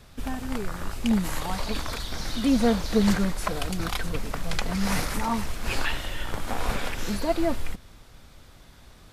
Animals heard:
Black-throated Blue Warbler, Ovenbird